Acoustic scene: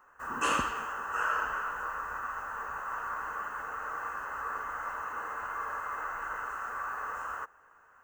elevator